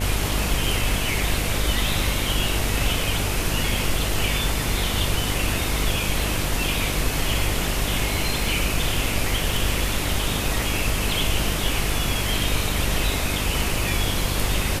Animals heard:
American Robin